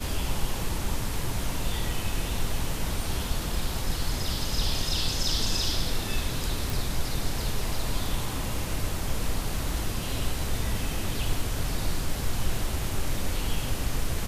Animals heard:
Blue Jay, Ovenbird, Red-eyed Vireo, Wood Thrush